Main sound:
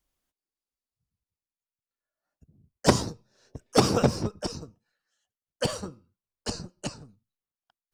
cough